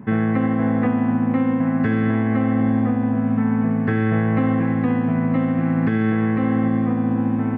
dark piano-accomplisment with left hand, to replace bass or use as intro.